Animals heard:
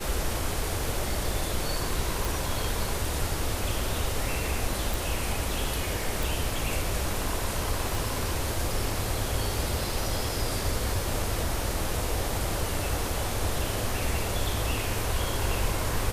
Black-headed Grosbeak, Hermit Warbler, Orange-crowned Warbler